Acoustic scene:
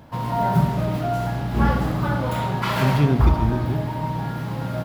crowded indoor